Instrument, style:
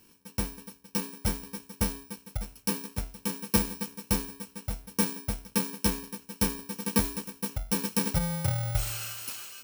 drum kit, rock